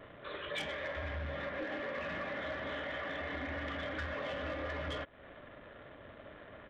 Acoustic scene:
restroom